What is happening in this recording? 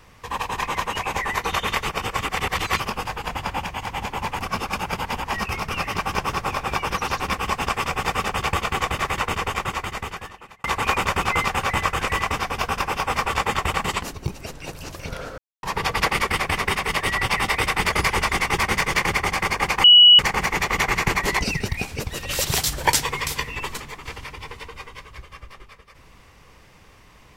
Dog panting 20090425T1417
After a walk with my labrador retriever, Atlas, in the April sun we sat down in my garden. Atlas panted and I recorded the sound... You hear some birds in the garden as well.